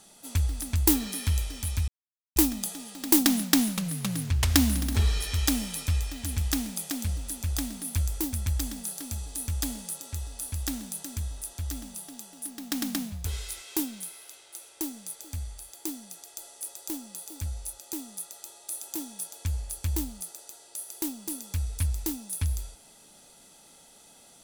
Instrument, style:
drum kit, jazz